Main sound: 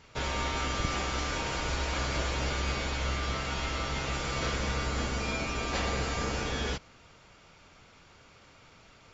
fan